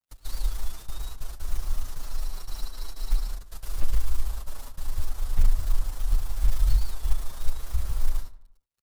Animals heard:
Eastern Wood pewee, Pine Warbler